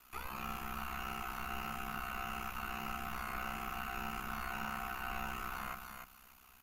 change counter2
Recording of automatic change counter recorded direct with clip on condenser mic. From top without coins.
change, machine